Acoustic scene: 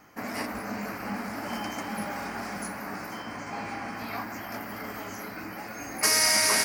bus